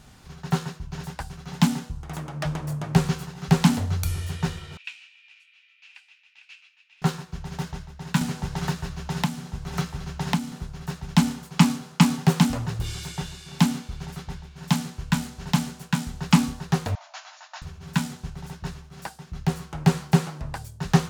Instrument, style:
drum kit, latin